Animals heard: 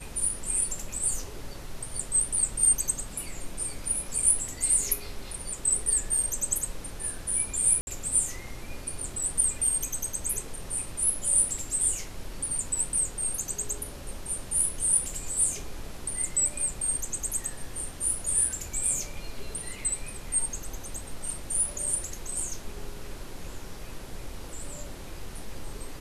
unidentified bird